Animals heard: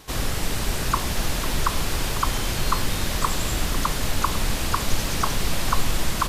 Black-capped Chickadee, Eastern Chipmunk, Hermit Thrush